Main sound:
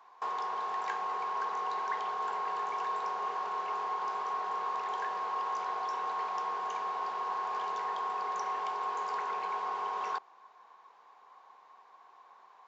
pump